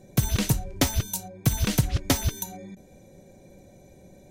Hip hop loop
Just a small loop that I created in FL Studio 9 (demo). It's supposed to be sort of like a hip-hop beat thing.
loop, hip-hop